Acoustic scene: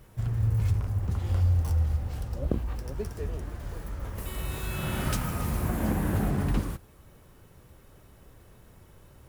bus